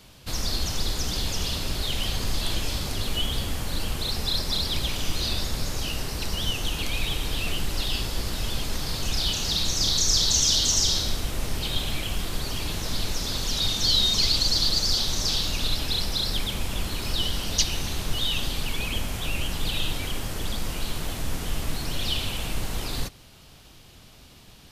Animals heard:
Black-throated Blue Warbler, Mourning Warbler, Ovenbird, Red-eyed Vireo, Scarlet Tanager, Unknown